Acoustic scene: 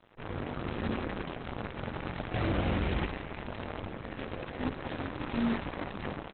street